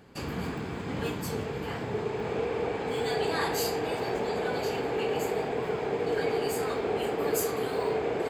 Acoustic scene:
subway